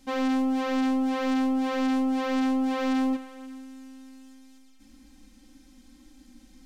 33 strings tone sampled from casio magical light synthesizer